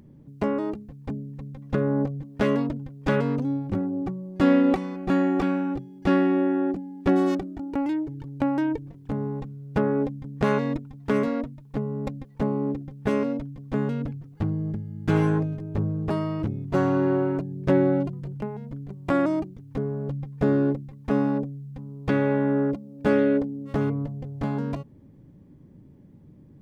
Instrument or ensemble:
acoustic guitar